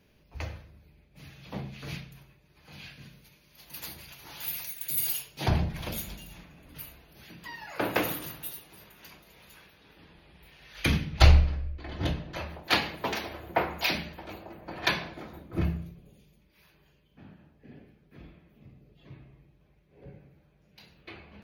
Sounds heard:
door open close, footsteps, keychain